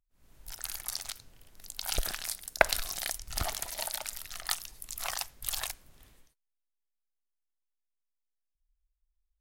mixing potato salad